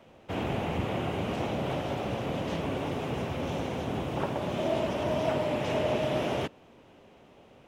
Barn wind 005
This is a recording in a run-down old barn during a heavy windstorm. Lots of rattling shingles, doors, etc.
Recorded with: Sound Devices 702T, Sanken CS-1e
barn, gust, shake, wood, wind, country, storm, rattle, gate, door